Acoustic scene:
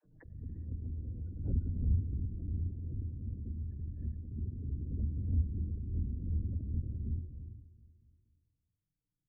car